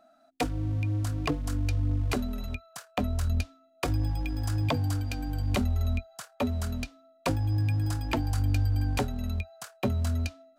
ReDDy Beats — Composition #1
Music, percussion, sound
Music, sound, percussion